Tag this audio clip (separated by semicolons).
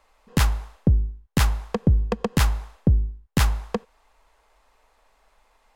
acid; beat; drummachine; groove; house; rhythm; Roland; techno; TR-909